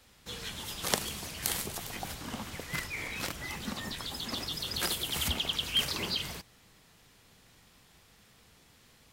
Broutage cheval
A horse is recorder while grazing (and also farting) in the country side near a farm
grazing, chewing, farting, horse